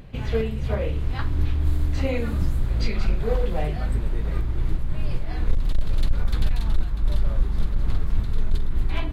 Elephant & Castle - Short bus journey
ambiance, field-recording, general-noise, ambient, soundscape, background-sound, london, atmosphere, ambience, city